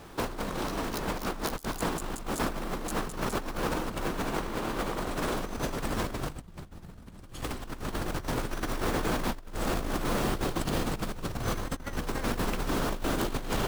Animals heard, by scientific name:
Dociostaurus jagoi